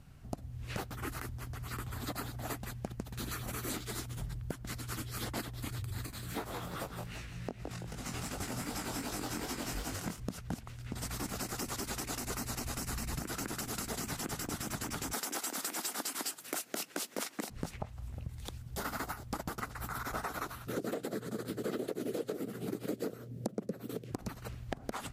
Escribir a mano en papel. Handwritten on paper.